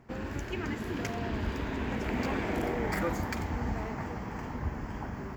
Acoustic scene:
street